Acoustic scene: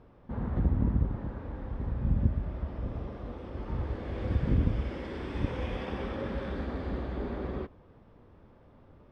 street